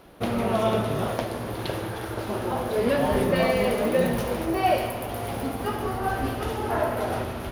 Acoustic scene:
subway station